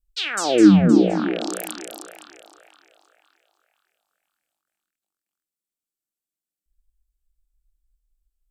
Diversion Squelch 1
Pretty self explanatory, a classic psy squelch :)